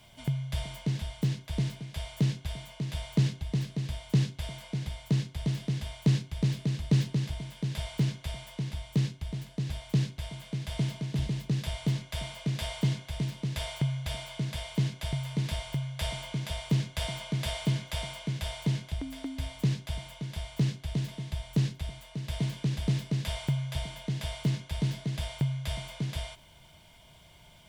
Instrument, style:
drum kit, afrocuban